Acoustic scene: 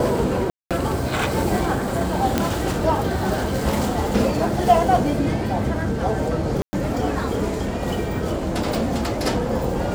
crowded indoor